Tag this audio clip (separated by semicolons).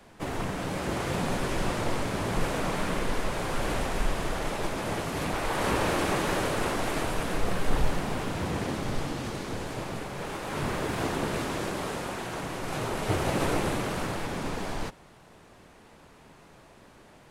beach; wave; shore; rocks; water; sea; north-Ayrshire; crash; windy; wind; saltcoats; clyde